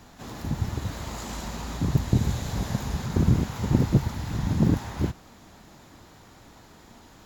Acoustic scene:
street